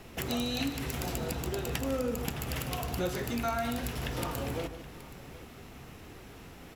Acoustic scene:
crowded indoor